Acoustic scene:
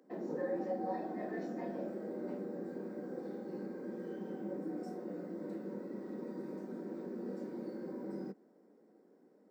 subway